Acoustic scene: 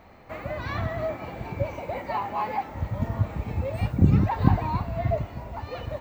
residential area